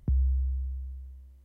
this is a emulation of an 808 Kick drum witch I created on My Korg Ms-2000
nice for drum and bass or hip hop.
use as a single hit or to play bass lines. works good as both.